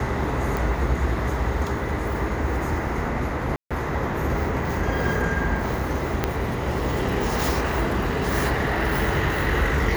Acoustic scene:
street